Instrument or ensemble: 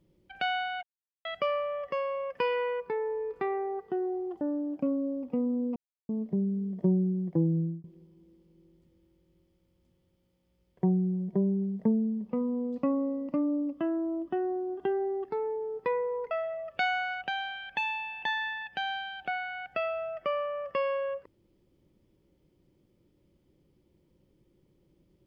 electric guitar